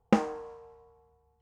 Snare sample - Chuzhbinov - Mahogony-OAK-bubinga 2
Snare_sample_-_Chuzhbinov_-_Mahogony-OAK-bubinga_2.